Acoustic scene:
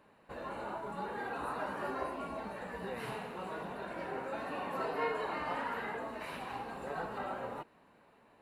cafe